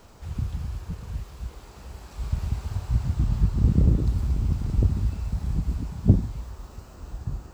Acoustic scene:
residential area